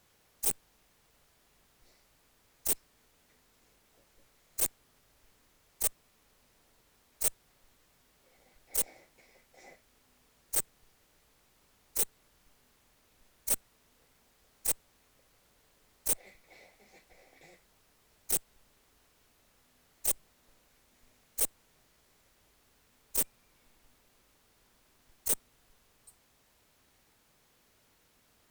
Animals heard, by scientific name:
Eupholidoptera megastyla